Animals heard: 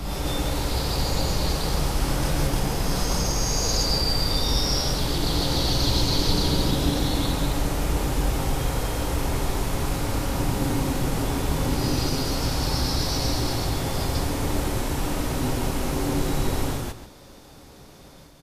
American Goldfinch, Black-capped Chickadee, Black-throated Green Warbler, Northern Parula, Ovenbird